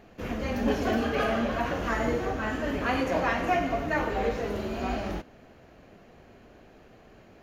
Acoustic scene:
subway station